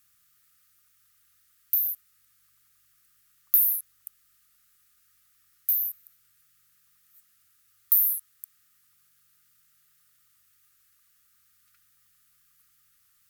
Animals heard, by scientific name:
Isophya rhodopensis